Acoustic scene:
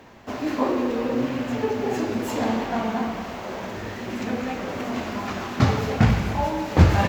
crowded indoor